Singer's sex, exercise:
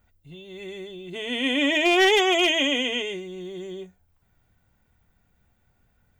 male, scales